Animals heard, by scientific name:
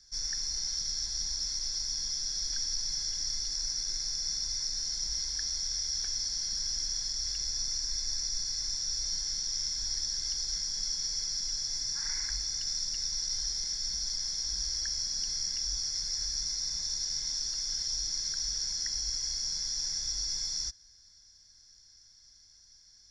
Boana albopunctata